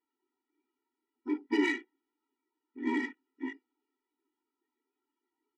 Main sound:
throat clearing